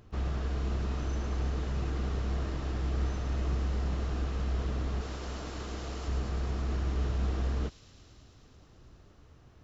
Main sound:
fan